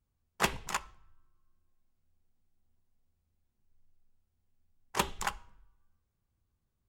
New plastic stamp, various stamping (slow, fast). Recorded mono with a directional microphone. Not processed.